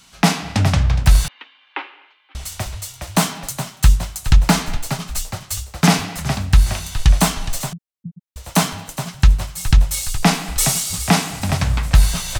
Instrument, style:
drum kit, rock